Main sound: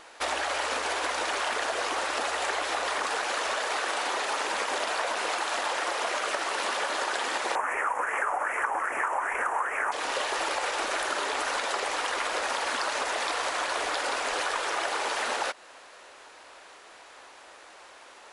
stream or river